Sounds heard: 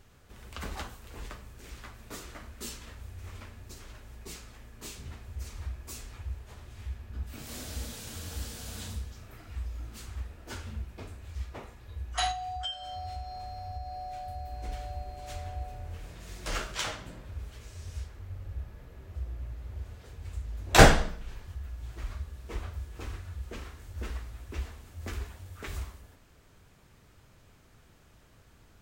bell ringing, door open close, footsteps, running water